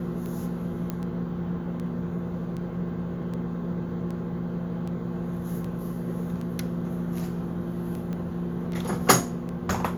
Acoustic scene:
kitchen